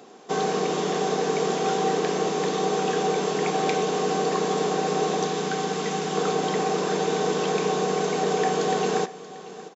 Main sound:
pump